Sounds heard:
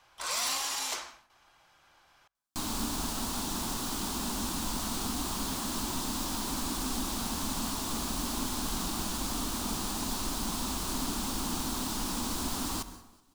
engine, drill, power tool, tools